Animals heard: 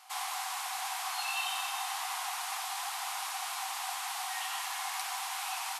Wood Thrush